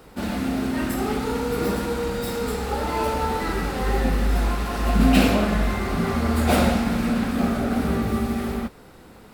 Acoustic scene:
cafe